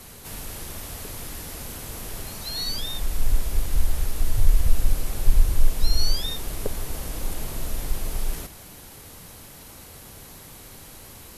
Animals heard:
Hawaii Amakihi